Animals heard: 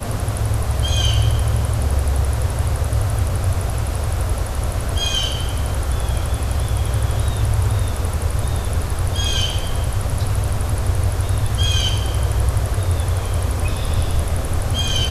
Blue Jay